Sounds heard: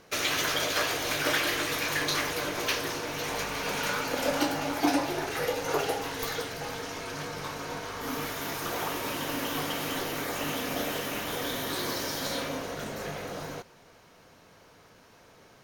running water, toilet flushing